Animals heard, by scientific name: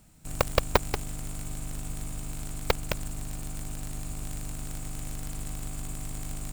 Barbitistes serricauda